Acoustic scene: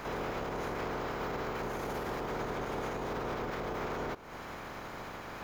elevator